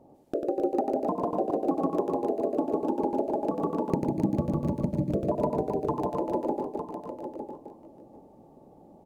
synth percussion
This is the introduction of my tune.Made with Arturia Modular V.
electronic, percussion, synthesizer